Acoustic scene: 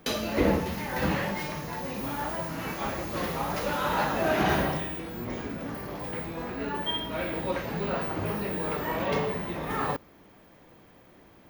cafe